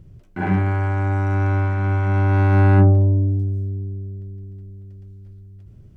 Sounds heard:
bowed string instrument, musical instrument, music